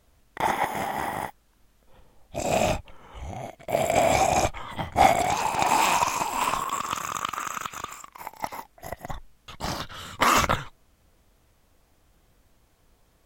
Zombie freak biting
Zombie, biting, freak